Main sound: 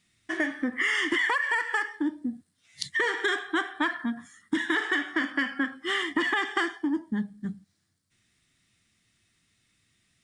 laughter